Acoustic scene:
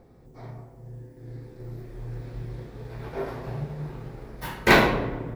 elevator